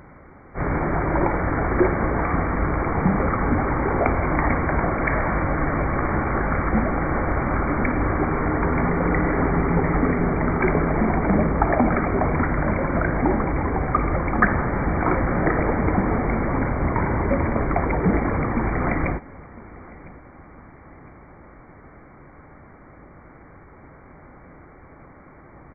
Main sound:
pump